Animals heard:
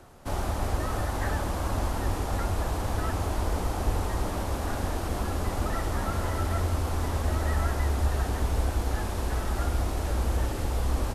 Canada Goose